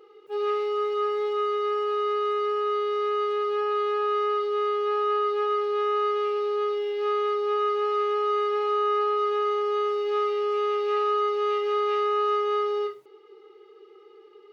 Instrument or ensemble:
baroque alto recorder